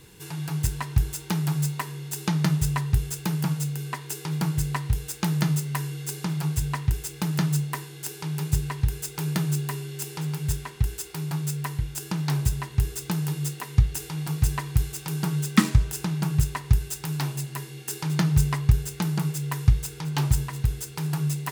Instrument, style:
drum kit, afrocuban